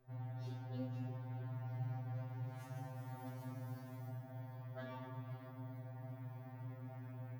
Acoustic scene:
elevator